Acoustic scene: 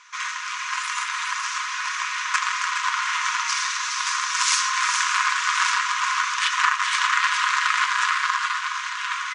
crowded indoor